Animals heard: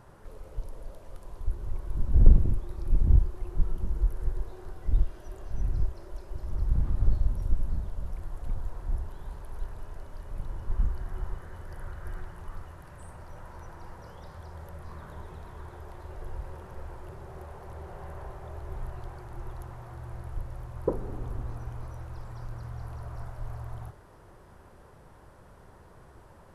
Northern Cardinal, Song Sparrow, unidentified bird